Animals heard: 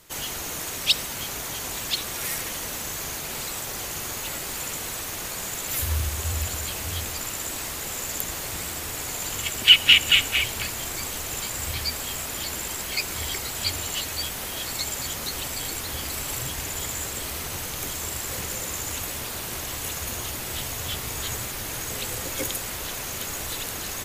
Egyptian Goose